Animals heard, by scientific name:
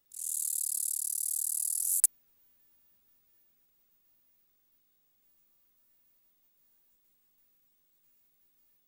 Acrometopa macropoda